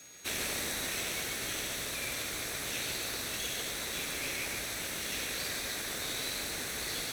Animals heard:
Eastern Wood-Pewee, unidentified bird